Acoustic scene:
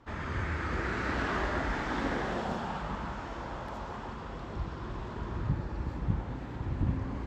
street